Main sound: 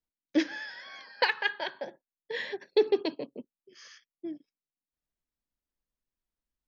laughter